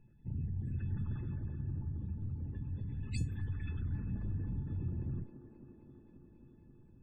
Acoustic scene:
car